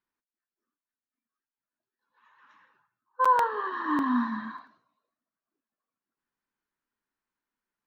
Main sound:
sigh